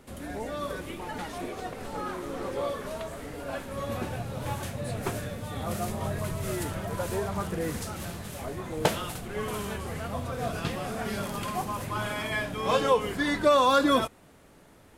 Street Fair - São Paulo - Brazil
Sound walk in a street fair in São Paulo, Brasil, around 10 am, on a sunny saturday. Recorded on a Zoom H4n - built-in microphones, in backpack.
alreves, Brazil, field-recording, programa-escuta, Sao-Paulo, sound-walk, stereo, street-fair